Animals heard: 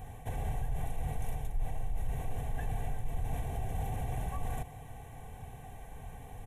Canada Goose